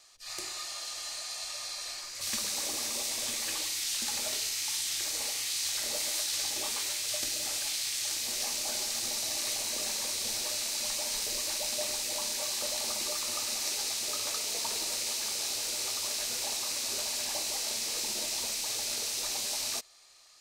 Running water bathroom
Recorded with a crude DIY binaural microphone and a Zoom H-5.
Cut and transcoded with ocenaudio.
bath, bathroom, crude-binaural, drain, drip, home, sink, splash, water